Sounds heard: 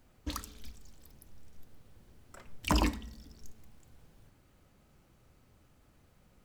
liquid